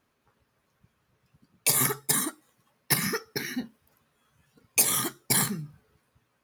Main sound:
cough